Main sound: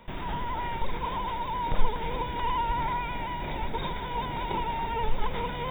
mosquito